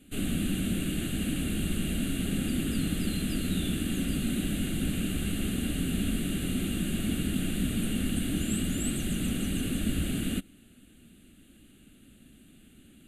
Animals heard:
Cabanis's Ground-Sparrow